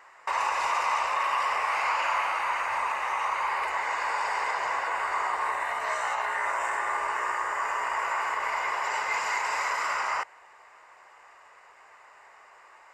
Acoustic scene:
street